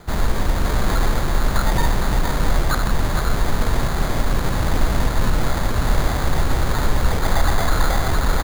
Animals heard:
Black-capped Chickadee, Black-throated Blue Warbler, Red-eyed Vireo